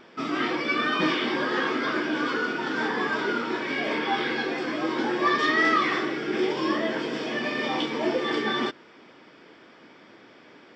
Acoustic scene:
park